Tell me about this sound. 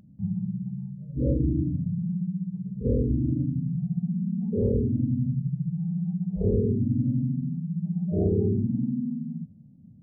I wanted to create some synth tracks based on ancient geometry patterns. I found numerous images of ancient patterns and cropped into linear strips to try and digitally create the sound of the culture that created them. I set the range of the frequencies based on intervals of 432 hz which is apparently some mystical frequency or some other new age mumbo jumbo.
image, loop, pattern, synth